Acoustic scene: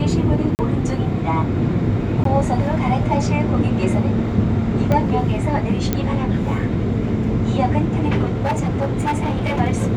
subway